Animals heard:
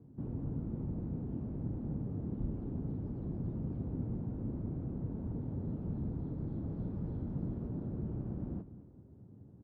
Ovenbird